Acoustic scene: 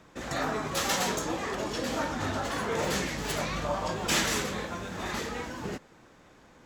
restaurant